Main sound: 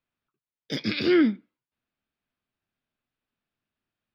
throat clearing